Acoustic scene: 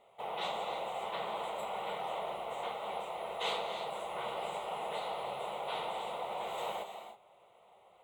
elevator